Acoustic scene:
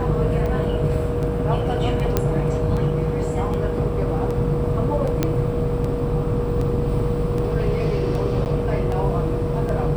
subway